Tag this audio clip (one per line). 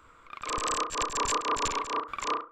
glitch
random